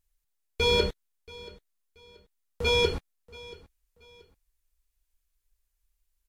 You can hear an electrocardiogram of an elder of the Clínic Hospital from Barcelona.
campus-upf, electrocardiogram, hospital, UPF-CS14